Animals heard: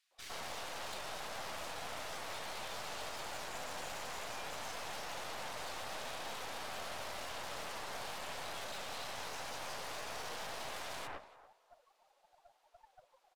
Yellow-rumped Warbler